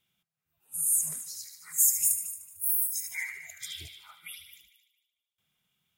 Variation for friendly ghost whispering.
Dubbed and edited by me.